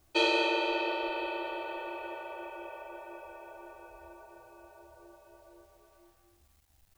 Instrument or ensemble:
suspended cymbal